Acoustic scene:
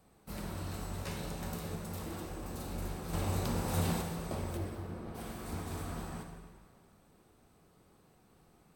elevator